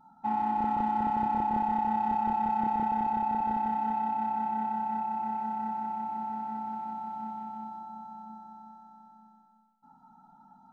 FOURNIER Jules 2019 2020 CrossingOfSpaceshipsInSpace
I created a sound which sound like a spaceship which intersects another spaceship in space.
I created 4 tones : 2 sinusoids and 2 squares smooth. 2 tones were low frequencies (220Hz) and the others 2 were high frequencies (880Hz).
After have mixed them, I used 5 times the affect reverberation with different settings each time to have a very special atmosphere on the sound.
I played with the "Size of the room", "Serious tones", "high-pitched tones" on the reverberation's settings.
Mouvement, Anxious, Crossing, Loneliness, Spaceship, Space